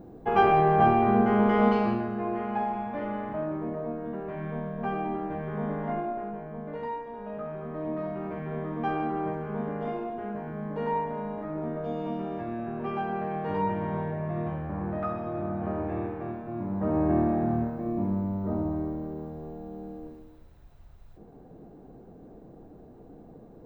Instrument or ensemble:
solo piano